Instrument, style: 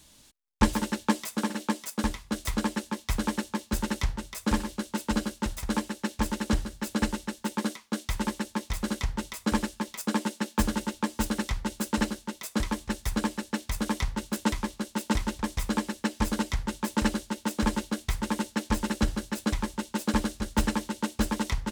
drum kit, latin